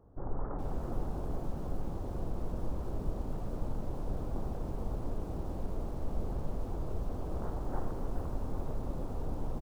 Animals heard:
Black-throated Green Warbler, Scarlet Tanager